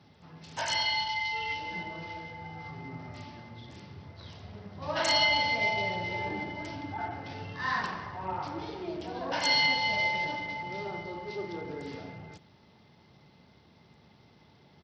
Large prayer wheel
February 2017
A prayer wheel, about 3 meters tall at the foot of Swayambhunath in Kathmandu.
bell, Buddhism, kathmandu, metallic, monastery, nepal, temple